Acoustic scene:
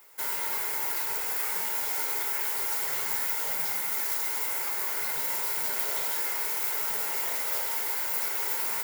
restroom